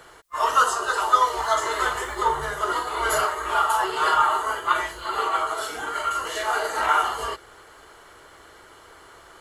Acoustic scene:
crowded indoor